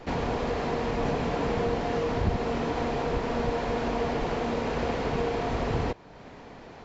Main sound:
fan